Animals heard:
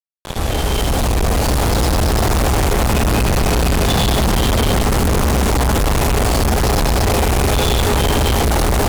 Black-capped Chickadee